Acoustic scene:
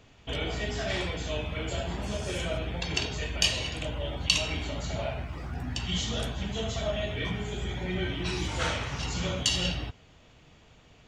restaurant